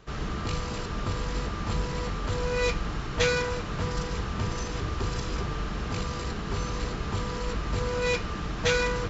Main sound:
slide rail